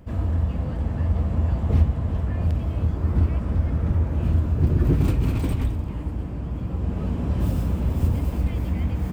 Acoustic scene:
bus